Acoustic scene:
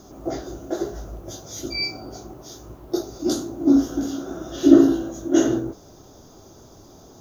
elevator